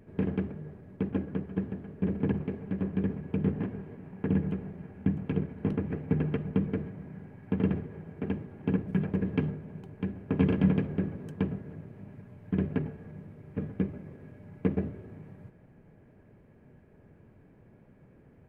Recording of fireworks, which can be used as the base for creating a gunfire, mortar, explosion sound effect.
firecrackers, years, bomb, new, mortar, explosion, fireworks